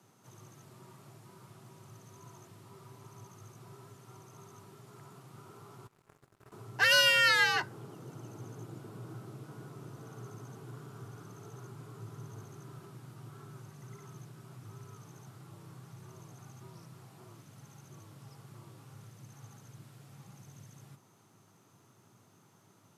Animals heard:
Egyptian Goose, Hadada Ibis